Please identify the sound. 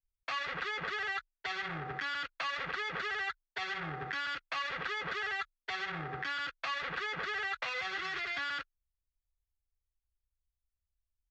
Drunk Guitar